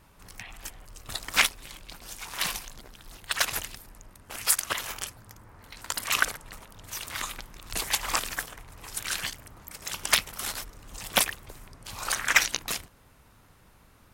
steps on wet area
Steps with rubber boots on a wet field.
Close up.
Differents soils, wet field, puddle, path with fallen leaves.
France jan2023
Recorded with schoeps cMC6 MK41
recorded on Sounddevice mixpre6
boots, countryside, feet, field, Field-recording, footstep, footsteps, meadow, rubber, soil, step, steps, walk, walking, water, wet